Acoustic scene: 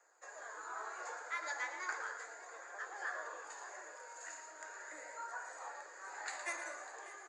cafe